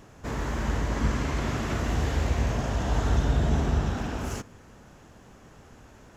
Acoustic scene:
street